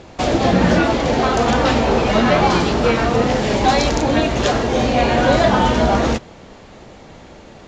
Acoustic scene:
crowded indoor